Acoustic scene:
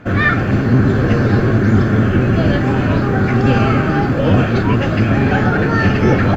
residential area